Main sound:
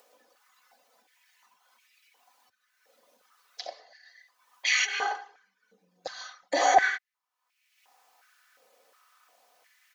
cough